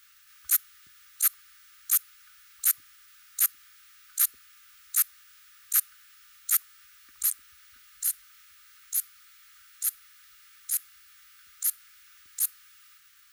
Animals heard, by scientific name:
Eupholidoptera uvarovi